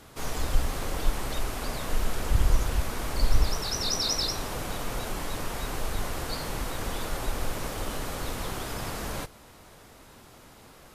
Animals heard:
MacGillivray's Warbler